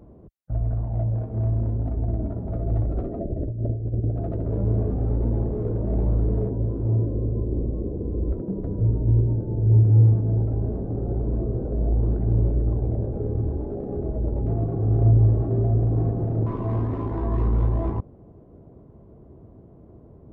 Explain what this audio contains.
Emergency landing on an alien planet. It's a stormy ice planet.
2 Synthesizers used:
V-Station, Firebird (a good freeware synth)